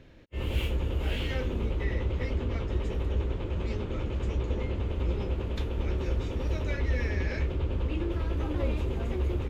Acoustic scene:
bus